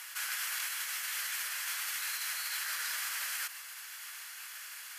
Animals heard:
Black-throated Blue Warbler